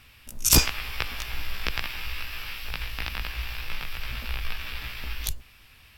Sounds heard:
fire